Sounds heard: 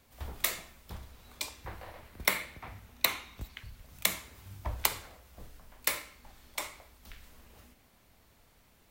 footsteps, light switch